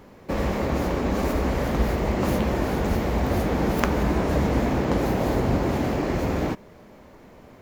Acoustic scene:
subway station